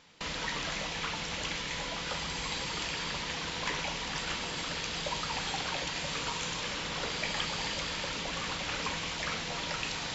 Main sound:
pump